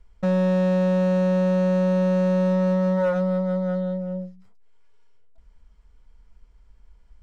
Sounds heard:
wind instrument and woodwind instrument, musical instrument, music